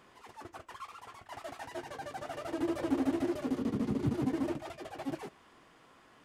bln rub lng 03
Rubbing a balloon with the hands. This is a cropping of a sounds from pitx's "Globo" balloon samples. Normalized in ReZound. The original description: "It's the sound of a balloon flonded with the hand. Recorded with Shure 16A plugged in the PC. Sonido de un globo cuando se le pasa la mano por encima. Grabado con un micrófono Shure 16A enchufado en el PC."